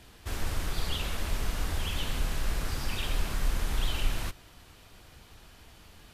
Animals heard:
Red-eyed Vireo